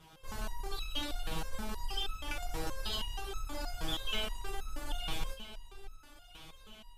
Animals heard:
Red-eyed Vireo